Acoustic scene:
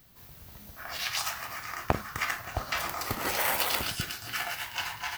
restroom